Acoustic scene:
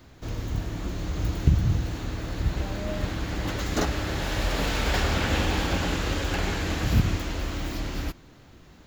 street